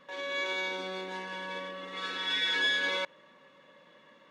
me playing a note, badly, on a violin, recorded on an AKG D-65 into an Akai S2000 sampler around 1995